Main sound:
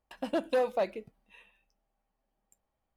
laughter